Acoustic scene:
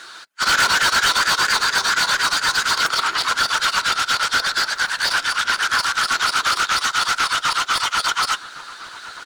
restroom